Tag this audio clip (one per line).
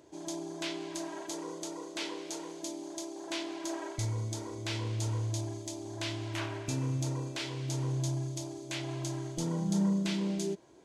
Philosophical
indiedev
Thoughtful
indiegamedev
games
game
videogames
gamedeveloping
gamedev
music-loop
sfx
gaming
loop
video-game
Puzzle
music
videogame